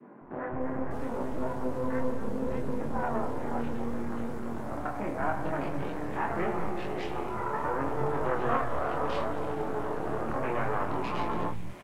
This is an alternate recording I took on 04/26/2014, on microcassette, of an art installation in Madison, WI titled "Asylum," created by Marina Kelly and Megan Katz. This was taken at the same time as the cassette recording I uploaded previously; if asked by Kelly or Katz I will respectfully take both down.
"Asylum" was a temporary art installation located in the Tenney Park passageway under East Johnson Street. From what I saw when I was there, it was just a speaker or two playing some ambient sounds. These sounds could have been generated based on environmental input, but due to lack of evidence I can't conclusively say that was indeed the case.
I was in a bad mood on this recording so apologies for the negativity/language.